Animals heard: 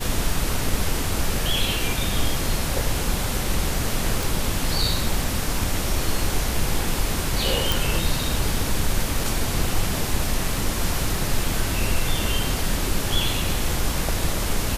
Blue-headed Vireo, Hermit Thrush